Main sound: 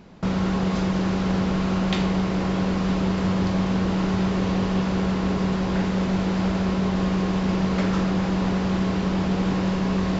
pump